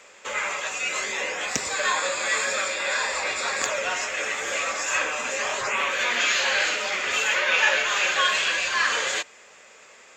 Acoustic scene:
crowded indoor